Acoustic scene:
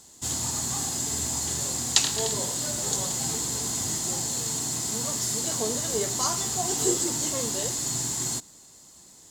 cafe